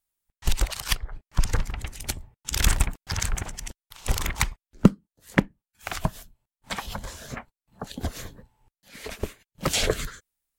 A collection of sounds of a magazine flipping through its pages and a heavy book slamming shut.
Used Audacity's noise removal filter to to remove background noise.
For this file, I isolated the samples I liked and left a small gap of silence between them for separation later.